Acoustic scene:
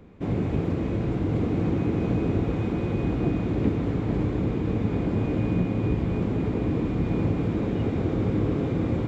subway